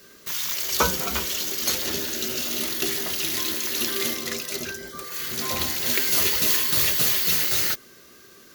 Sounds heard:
cutlery dishes, phone ringing, running water